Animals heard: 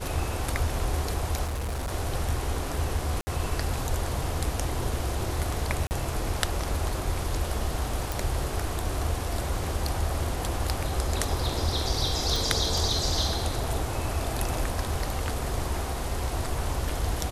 Ovenbird